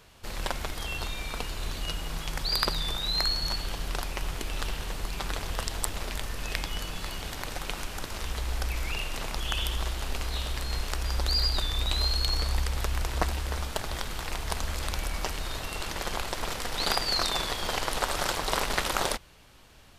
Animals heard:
Eastern Wood pewee, Hermit Thrush, Scarlet Tanager